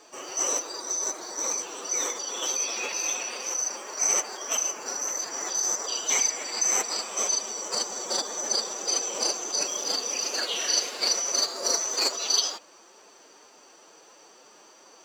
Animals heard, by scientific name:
Gryllus bimaculatus